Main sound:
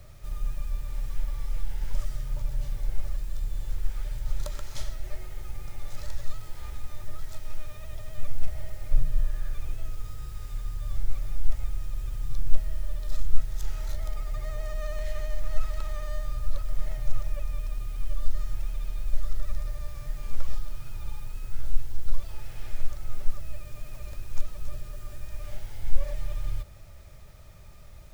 mosquito